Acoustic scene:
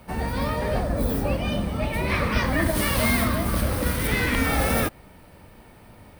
park